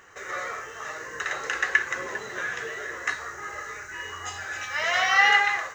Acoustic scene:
restaurant